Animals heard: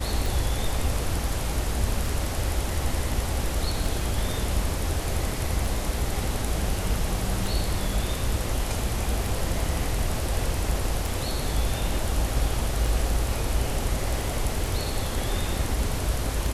Eastern Wood-Pewee